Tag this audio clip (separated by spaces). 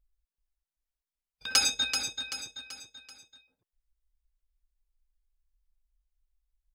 clang hit iron metal metallic percussion steel ting